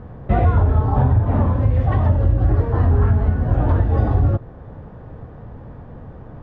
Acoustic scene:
restaurant